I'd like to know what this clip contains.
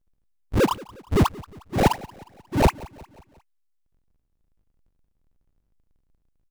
UI Buttons
A collection of 5 buttons I made for a game.
menu, watery, game, buttons, bubbly, clicks, click, ui, funny